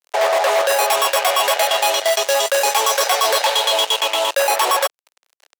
Outro-10-EP
130, 130-bpm, 130bpm, closing, college, creative, end, ending, film, finale, free, movie, music, outro, pattern, production, school, sequence, strings, work, works